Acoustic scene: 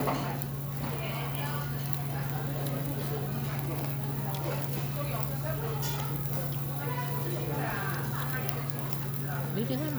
restaurant